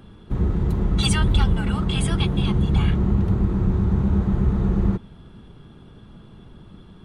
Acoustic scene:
car